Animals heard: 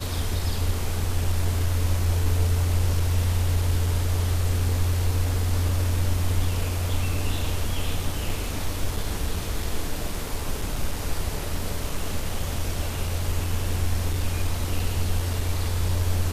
Ovenbird, Scarlet Tanager